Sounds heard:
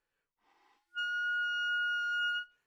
wind instrument and woodwind instrument, musical instrument, music